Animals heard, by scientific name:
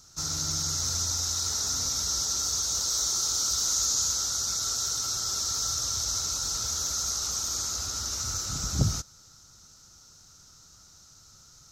Magicicada septendecim